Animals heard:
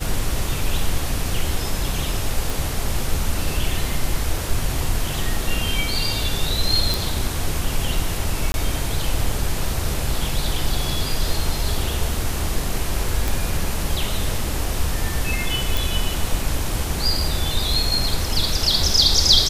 Blue-headed Vireo, Eastern Wood pewee, Hermit Thrush, Ovenbird